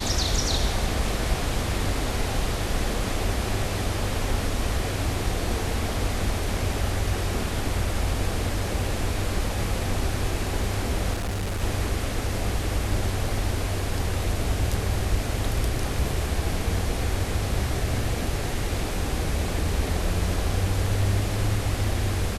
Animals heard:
Ovenbird